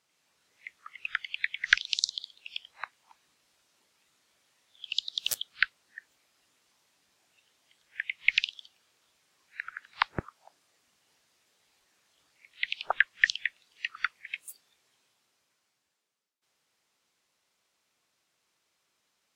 Bats 1st August 2013
bats, location-recording, Nature